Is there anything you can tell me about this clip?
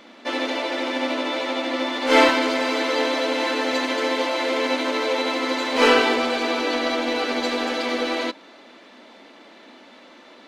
Emotional Original Soundtrack - NO HOPE
An original composition I made in Fl Studio a while back. It's not perfect but I like it. Hope you like it :)
adventure, beautiful, movie, soundtrack, piano, original, epic, emotional, fantasy, strings, violin, dramatic, film, drama, cello